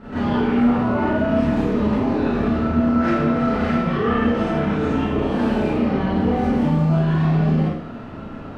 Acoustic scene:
cafe